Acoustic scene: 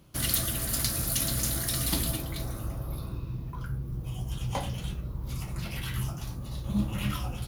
restroom